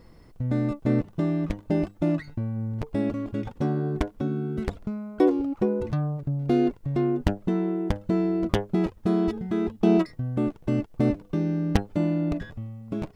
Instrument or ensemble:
acoustic guitar